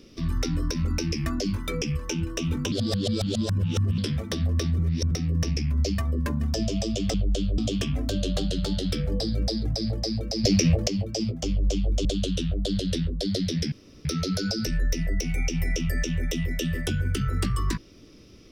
Short but effective jam loop. 108 BPM key of E minor.
jam, groove, minor, loop, 108, music, BPM, E